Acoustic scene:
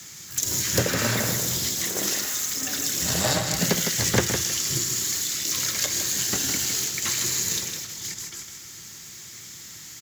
kitchen